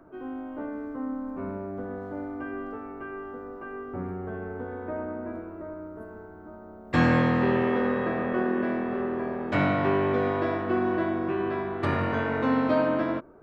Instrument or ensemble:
solo piano